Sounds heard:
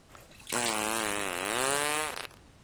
fart